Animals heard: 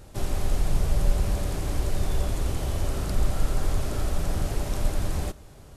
American Crow